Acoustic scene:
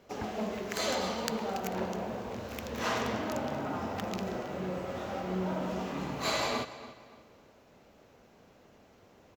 crowded indoor